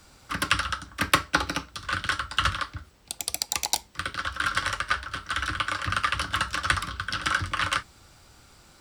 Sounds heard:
keyboard typing